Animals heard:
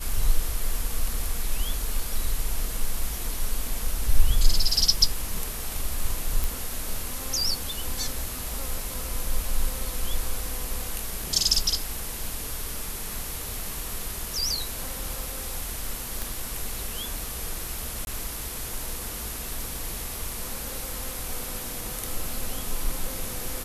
Hawaii Amakihi, House Finch, Warbling White-eye